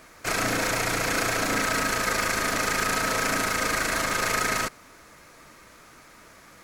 Car Engine Ignition Running and Turn Off
Motor Engine of an Opel Astra 1.6_16V. Recorded with a Zoom H2.
Also available under terms of GPLv2, v3 or later.
Photo:
Opel Astra 1.6_16V Engine
ignition, engine, motor, jet, run, speed, auto, stutter, gas, car, off, loop, fast, automobile